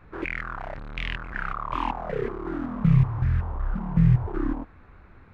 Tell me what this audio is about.
bloops and blips